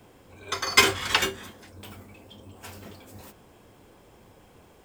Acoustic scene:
kitchen